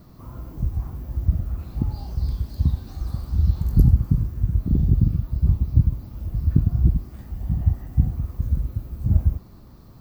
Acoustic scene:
residential area